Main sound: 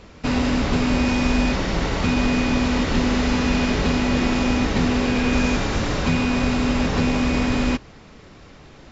slide rail